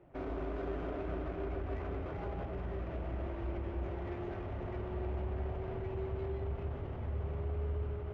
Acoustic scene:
bus